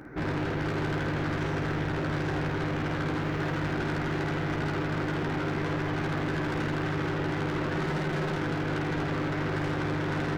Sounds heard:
microwave